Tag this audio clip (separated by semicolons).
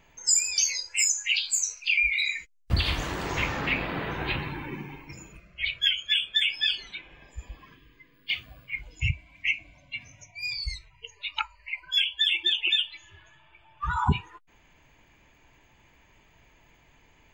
birds; Philippines; field-recording